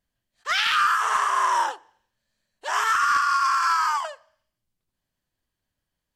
psycho screams 2
Woman screams in a state of pain delusion or psychosis
Sony ECM-99 stereo microphone to SonyMD (MZ-N707)